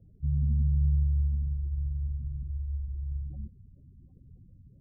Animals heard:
Red-eyed Vireo